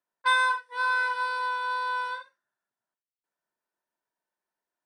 Bad Pitch Pipe
Awkward pitch pipe. Blew air into a melodica while half-pressing one of the release keys to make it pitchy.
comedy, funny, joke, melodica, pitch